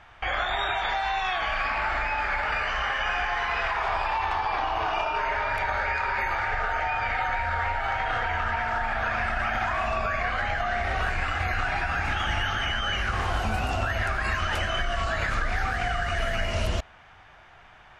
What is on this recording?
Cyclists Protest in June 2014, Chile